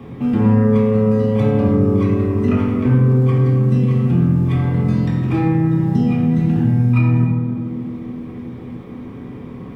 Yamaha C-40 nylon string acoustic.
guitar, nylon-guitar, acoustic